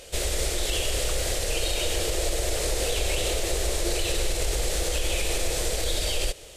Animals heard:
Black-throated Green Warbler, Red-eyed Vireo